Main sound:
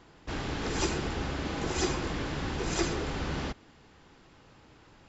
slide rail